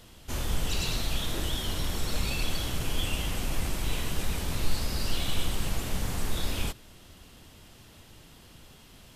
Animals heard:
American Robin, Black-throated Green Warbler, Mourning Warbler, Red-eyed Vireo, Veery